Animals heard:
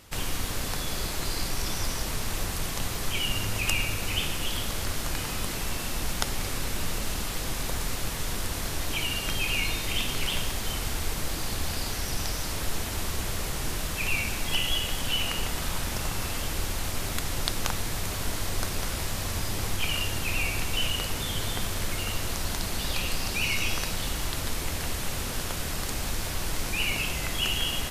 American Robin, Black-throated Blue Warbler, Hermit Thrush